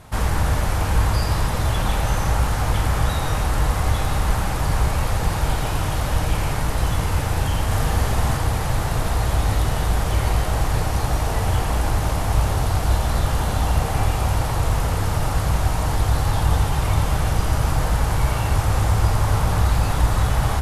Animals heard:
Gray Catbird